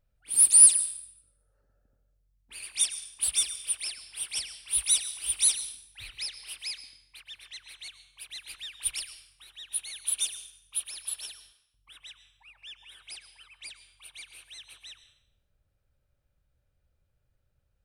rubber ducky squeeze
Rubber ducky being squeezed.
Recorded with H5 Zoom with NTG-3 mic.
Please note: No rubber duckies were harmed in the making of the audio.
ducky, rubber, squeak, squeaker, squeeze, squeezing